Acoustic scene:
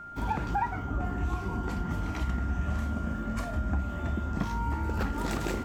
park